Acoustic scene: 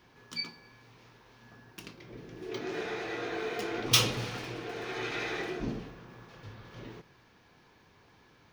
elevator